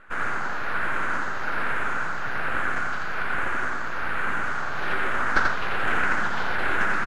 DM House Sounds 002 Shower
Taking a shower in a bathtub in a very small bathroom.
foley, h4n, small, bath, human, zoom, shower, bathroom